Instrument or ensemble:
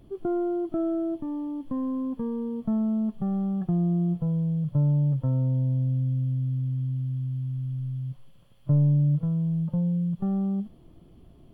electric guitar